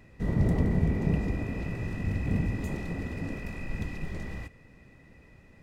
El Altar
Dia de los muertos, Tlaxcala. Tormenta llegando en la noche, grillos.
"Toussaint" mexicaine, Jour des Morts à Tlaxcala, Mexico. Orages au loin, grillons, ambiance de nuit.
Grabado con Sennheiser MKH30/50, Decoded MS
grillos, orage, grillons, dia-de-los-muertos, noche, nuit, tormenta, altar, mexico, thunder, night, tlaxcala, field-recording